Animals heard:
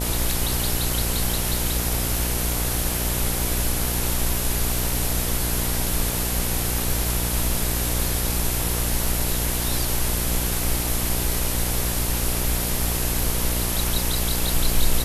Hawaii Amakihi